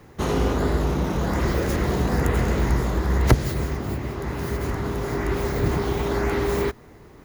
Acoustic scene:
street